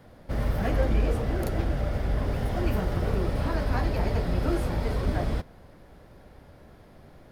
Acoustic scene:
bus